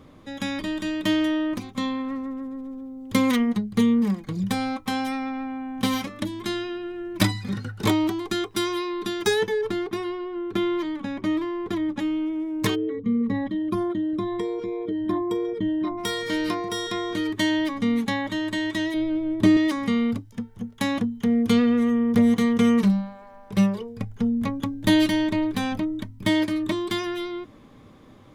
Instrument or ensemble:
acoustic guitar